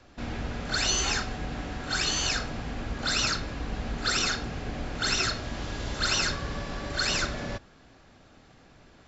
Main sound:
slide rail